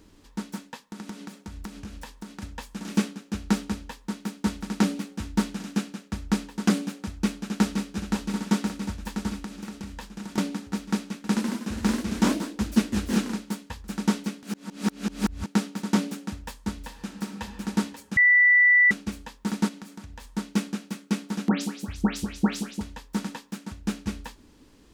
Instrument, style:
drum kit, latin